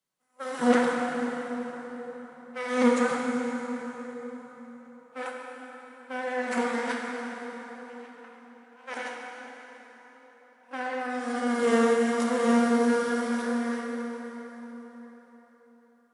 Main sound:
insect buzz